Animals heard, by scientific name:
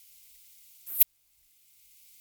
Poecilimon affinis